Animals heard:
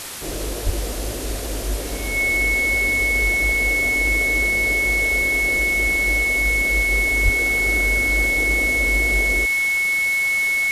Downy Woodpecker